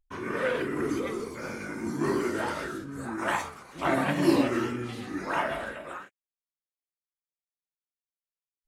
Zombie Group 3B
Multiple people pretending to be zombies, uneffected.
zombie, snarl, voice, horror, monster, group, solo, roar, dead-season, undead, ensemble